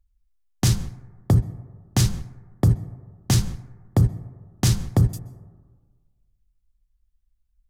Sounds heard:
drum, percussion, musical instrument, music